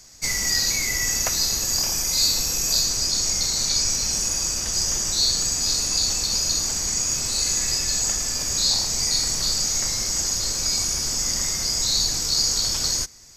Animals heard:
Hauxwell's Thrush, unidentified bird